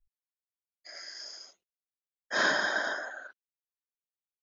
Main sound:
sigh